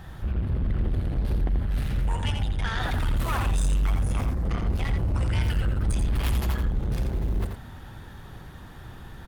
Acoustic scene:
car